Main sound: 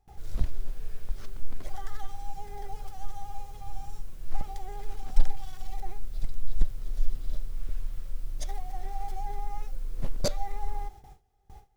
mosquito